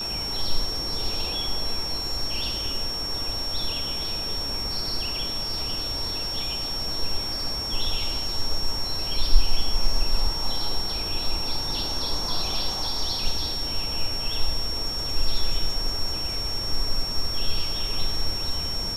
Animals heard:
Black-and-white Warbler, Black-throated Blue Warbler, Chestnut-sided Warbler, Golden-crowned Kinglet, Ovenbird, Red-eyed Vireo